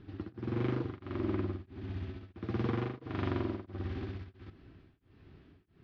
Moottoripyörä, vanha, lämmittely, kaasutus / An old motorbike, warm-up, revving, Norton, a four-stroke racer
Moottoripyörä Norton, lämmitystä paikalla, kevyttä kaasuttelua, 4-tahtinen kilpamoottoripyörä.
Paikka/Place: Suomi / Finland / Vantaa
Aika/Date: 1976
Field-Recording, Finland, Finnish-Broadcasting-Company, Moottoriurheilu, Motorbikes, Motorcycling, Motorsports, Soundfx, Suomi, Tehosteet, Yle, Yleisradio